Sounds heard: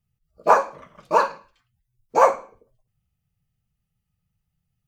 bark, dog, domestic animals and pets, animal